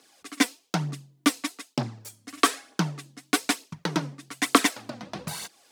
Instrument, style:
drum kit, rock